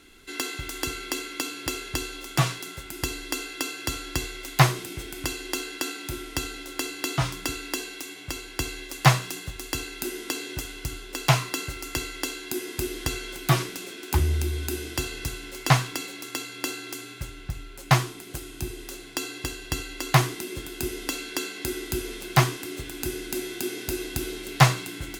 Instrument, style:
drum kit, latin